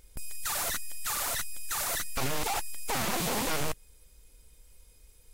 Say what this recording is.
Ghost Alien Monster Communications
I was exporting a graphic in Adobe After Effects and the export had errors and came up with this sound. Thought it was pretty cool.
Alien, creepy, effect, electric, Ghost, loud, Monster, radio, technology